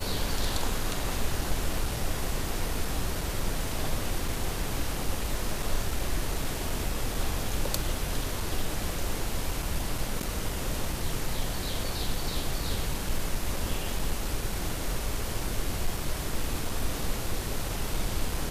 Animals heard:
Ovenbird, Red-eyed Vireo